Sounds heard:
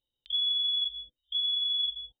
alarm